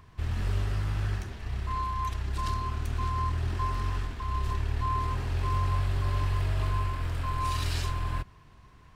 Concrete demolition
This is a Case front-loader/backhoe loading up concrete that was just broken up and loading it to a nearby dump truck. There are a couple workers using shovels and speaking a little bit of Spanish I think. Unedited. No effects.
Equipment: Rode NT3 to Sound Devices 702.
back-hoe, backhoe, concrete, concrete-demolition, construction, field-recording, raw, urban, workers